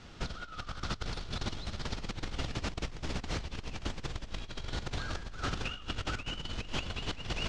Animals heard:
American Crow, Chipping Sparrow, Great Crested Flycatcher, Red-eyed Vireo, Unknown